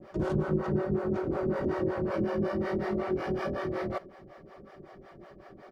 Creepy Loop SoundSmith
Hidden creatures making abominable noises in the shadows....
all original sounds looped for some fun!